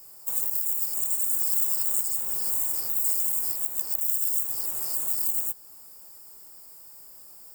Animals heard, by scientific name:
Pseudochorthippus parallelus